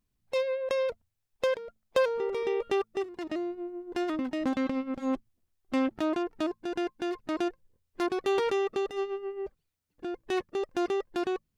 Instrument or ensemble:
acoustic guitar